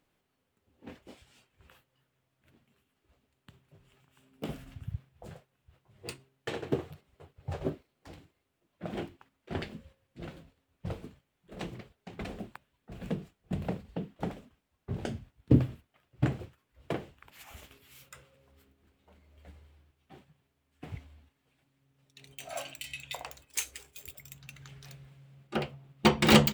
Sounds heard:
door open close, footsteps, keychain, light switch